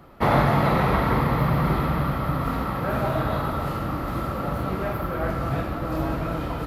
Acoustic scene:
subway station